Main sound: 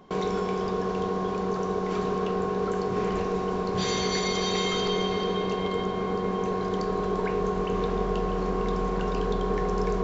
pump